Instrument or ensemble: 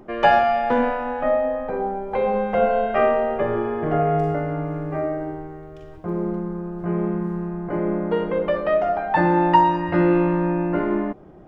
solo piano